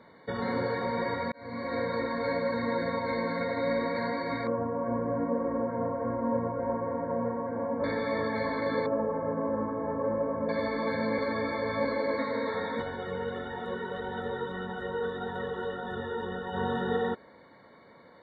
circus music loop by kris klavenes
did this on keyboard hope u like it :D
circus, creepy, dark, empty-circus, fear, film, horror, movie, old, sad, scary, spooky, terror